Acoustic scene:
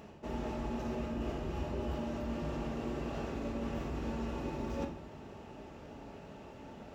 subway